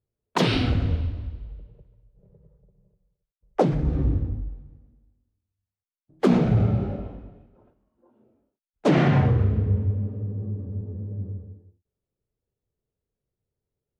Wild Impact
audio, boom, design, game, hit, impact, magic, rpg, thud